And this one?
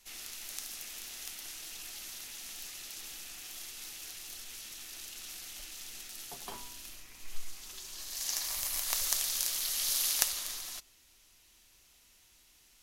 Sizzling drops of water in a pan